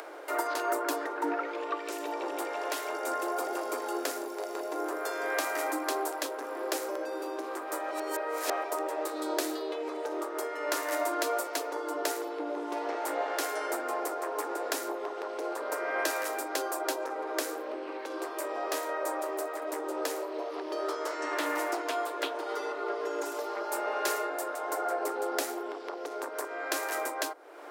BCO - City view from Torni
Drifting ambient pads with melodic synths and driving bass.
bass, synthpop, melodic, electronic, synthwave, synth, idm, drums, electronica